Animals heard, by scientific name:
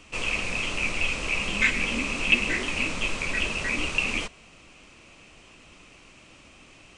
Boana bischoffi, Leptodactylus latrans, Sphaenorhynchus surdus